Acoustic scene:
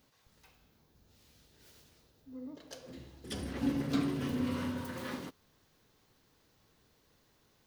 elevator